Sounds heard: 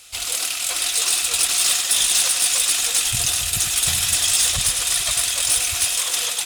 engine